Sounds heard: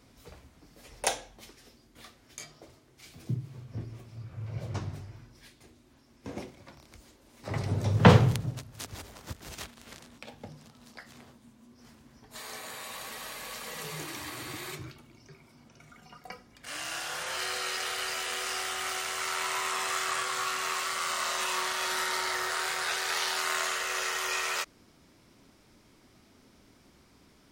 footsteps, light switch, running water, wardrobe drawer open close